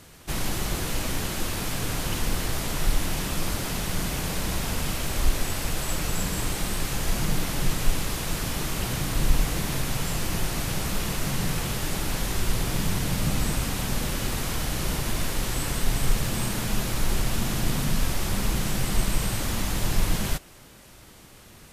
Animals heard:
Golden-crowned Kinglet, Red-breasted Nuthatch, Western Tanager